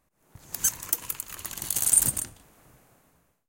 Raw sound of short umbrella opening slowly, recorder with tascam dr07